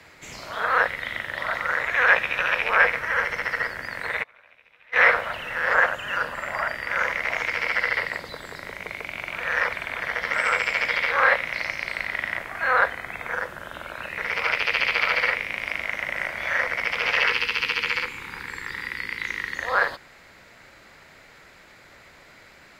Sounds of frogs and birds in "Bagno Przecławskie" nature reserve in Poland.
Recorded with Zoom H2n (2CH mode).